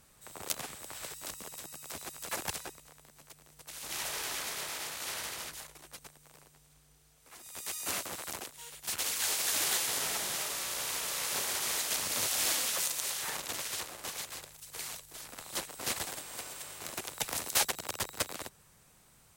Ambience Monitor Static Loop 01
An electric static ambience loop sound to be used in sci-fi games, or similar high tech sounding games. Useful for envionments with computers, or televisions, for making an eerie feeling of abandonment while the main character is unraveling big secrets.
ambience, atmosphere, computer, electronic, gamedev, gamedeveloping, gaming, indiedev, loop, sci-fi, sfx